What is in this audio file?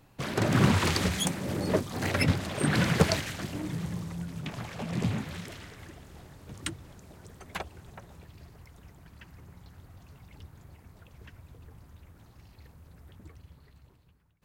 Kirkkovene, nopea soutu / Rowing boat, several, eight pairs of oars, so called churchboat, fast rowing, like rowing race
Kahdeksan airoparin kirkkovene, soutuvene. Kilpasoutua mukana.
Paikka/Place: Suomi / Finland / Vihti
Aika/Date: 03.09.1989
Boating, Field-Recording, Finland, Finnish-Broadcasting-Company, Rowboat, Soundfx, Soutuveneet, Suomi, Tehosteet, Veneily, Vesiliikenne, Yle, Yleisradio